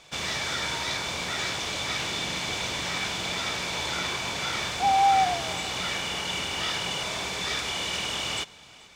Just a quiet recording of steady, light wind with some birds. There is a highway nearby so you will hear that at some parts also. Hope someone needs this!